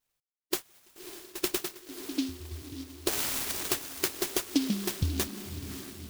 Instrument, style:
drum kit, neworleans